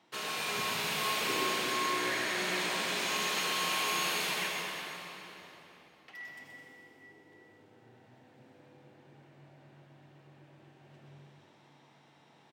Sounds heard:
microwave, vacuum cleaner